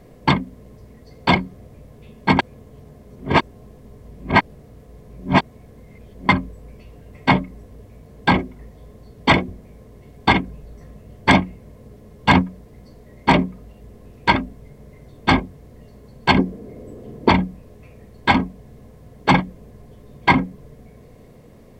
Contact mic recording of a clock.